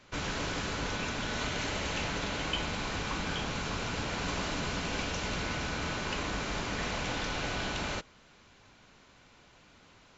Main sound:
pump